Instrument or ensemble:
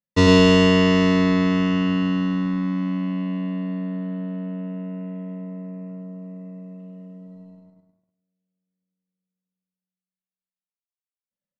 harpsichord